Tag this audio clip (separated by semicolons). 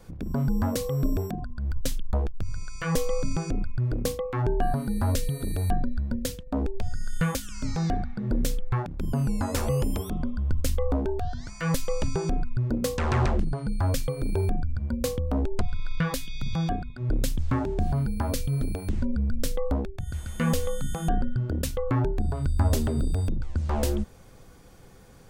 beat; electronic; drum; drums; modular; glitch; synth; digital; noise; synthesizer; bass; loop